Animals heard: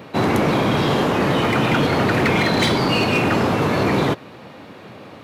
Iiwi, Omao